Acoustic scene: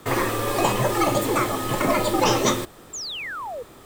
cafe